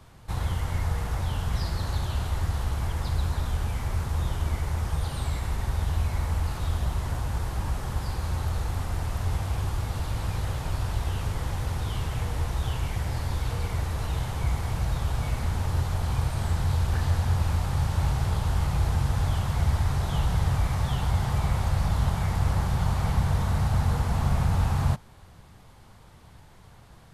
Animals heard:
American Goldfinch, American Robin, Northern Cardinal